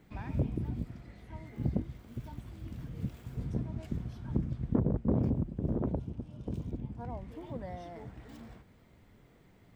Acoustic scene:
residential area